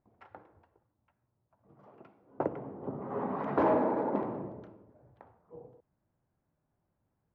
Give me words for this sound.
Projector screen retracted
Retracting a pull-down projector screen
projector, pull-down, screen